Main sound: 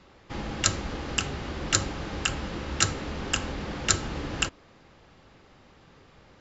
valve